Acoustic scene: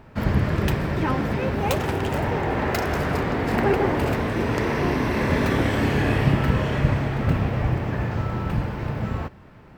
street